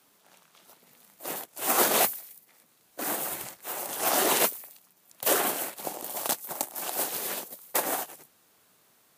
Snow shovel
Man shovel snow in winter
snow, thaw, winter, snow-shovel, cold, shovel